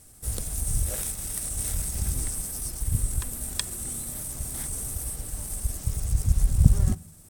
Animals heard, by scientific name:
Stenobothrus lineatus